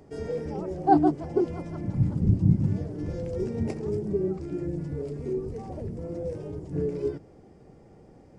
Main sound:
singing